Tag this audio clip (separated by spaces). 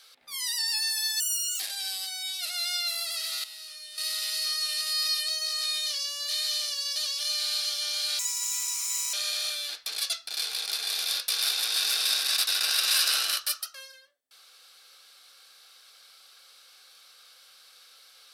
balloon Squeaky inflate